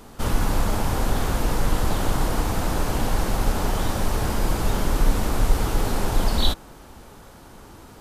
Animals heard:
Ovenbird, Red-eyed Vireo